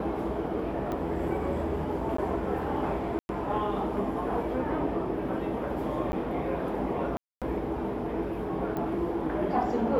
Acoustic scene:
crowded indoor